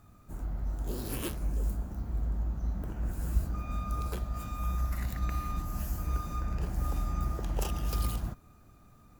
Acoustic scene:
residential area